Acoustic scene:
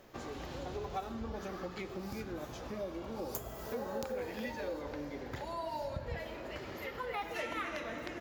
crowded indoor